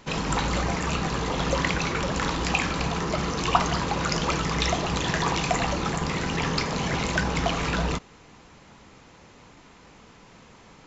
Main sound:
pump